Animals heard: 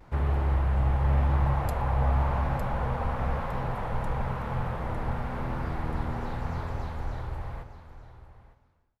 Ovenbird